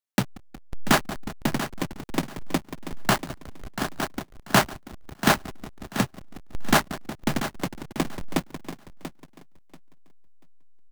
This is a small Construction kit - Lightly processed for control and use ... It´s based on these Broken Beat Sounds and Trip Hop Flavour - and a bit Jazzy from the choosen instruments ... 165 bpm - The Drumsamples are from a Roality free Libary ...